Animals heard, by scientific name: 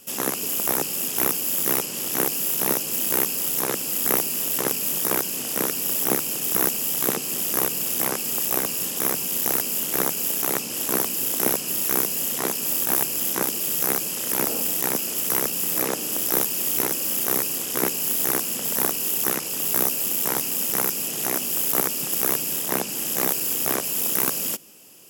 Metrioptera prenjica